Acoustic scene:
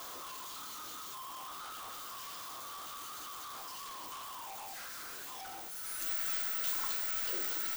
restroom